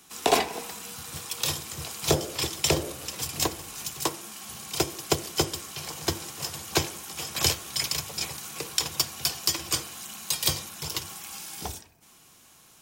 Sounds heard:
cutlery dishes, running water